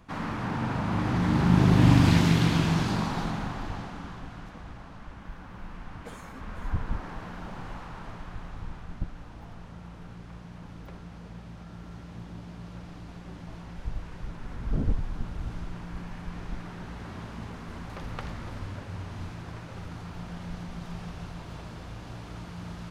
BB 0104 commentary
Ambient stereo recording taken on the pedestrian walkway of the Brooklyn Bridge on the Brooklyn side. Recorded April 11, 2011 using a Sony PCM-D50 recorder with built-in microphones. Conversation, bicycles, traffic and wind noise.
bicycles, Brooklyn-side, built-in-mic, people, Sony, traffic, traffic-noise, wikiGong